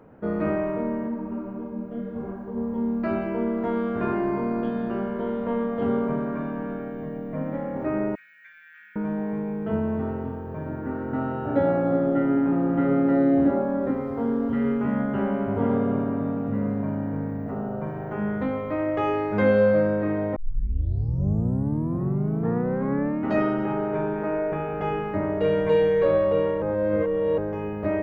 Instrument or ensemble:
solo piano